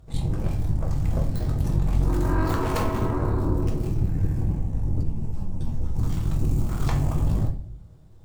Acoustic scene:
car